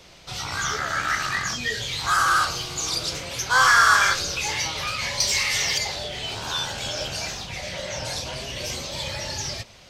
bird market in jogjakarta
This is the atmosphere of the recording bird market in Yogyakarta, Indonesia
Recorded in June 2013. Enjoy ..
I use Zoom H4N
nature, ambient, market, indonesia, birds, field-recording, yogyakarta, bird